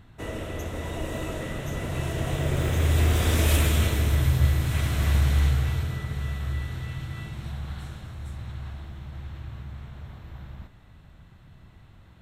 Amtrak Pacific Surfliner Pass-by
(RECORDER: ZoomH4nPro 2018)
(MICROPHONES: Binaural Roland CS-10EM In-Ear Monitors)
As these are recorded using binaural in-ear mics, I purposefully don't turn my head to keep the sound clean and coming from the same direction.
The Amtrak Pacific Surfliner winds it'd way up and down the Pacific Coast coast. This train is known for spectacular coastal views.
Here you can hear this high-speed train come screaming through Burbank's downtown station (traffic can be heard on I-5 in the distance)
You will hear a security guard walk behind me JUST before the train comes through. He was one of our trusty transpo officers making sure I wasn't up to no good with my ZoomH4N device. Thanks for keeping us all safe officers!
The train makes a pass from RIGHT to LEFT and I kept recording so you would have some room-tone at the tail.
amtrak, back-ground, locomotive, general-sounds, general-noise, surroundings, experience, ambiance, rail-road, ambient